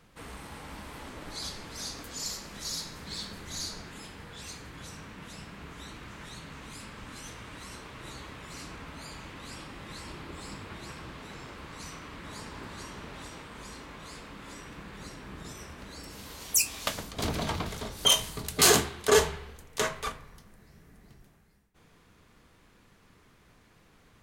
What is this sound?
Opening and closing a window at home. You can hear birds and cars passing when opened